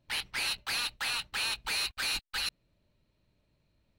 An animatronic Easter duck at RiteAid.
quacking, toy, duck, animatronic, drugstore, easter